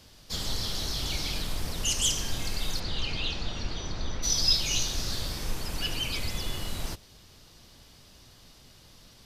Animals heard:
Black-throated Blue Warbler, Black-throated Green Warbler, Chestnut-sided Warbler, Ovenbird, Red-eyed Vireo, Wood Thrush